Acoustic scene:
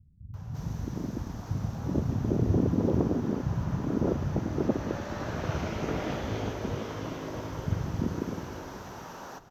street